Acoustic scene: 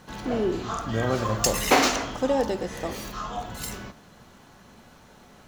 restaurant